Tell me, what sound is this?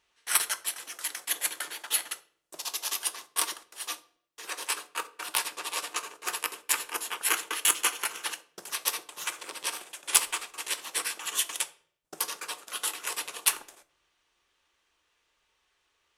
psaní brkem 02
A guill writing on paper.